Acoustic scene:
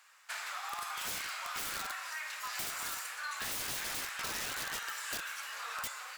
restaurant